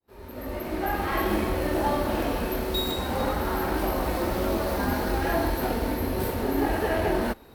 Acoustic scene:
subway station